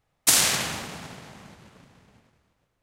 Impulse response recorded in the Mediterranean Conference Centre. Valletta, Malta. In The Knights Hall. A medieval hospital used by the crusaders. Main concert venue was too impractical to record an IR but the long cavernous Knights Hall was empty so hey...let's sweep.
The knights hall